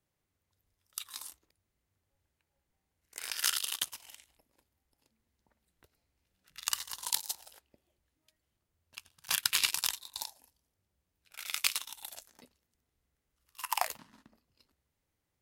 Biting, Crunchy, A
Raw audio of biting into crunchy and crispy prawn crackers. The chewing has been edited out, the sounds are simply each initial (and loud) bite of the cracker. It was tasty.
An example of how you might credit is by putting this in the description/credits:
The sound was recorded using a "H1 Zoom recorder" on 19th December 2015.